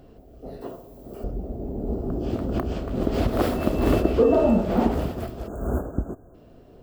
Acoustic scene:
elevator